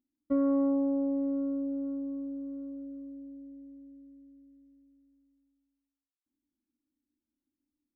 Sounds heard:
bass guitar, guitar, plucked string instrument, musical instrument, music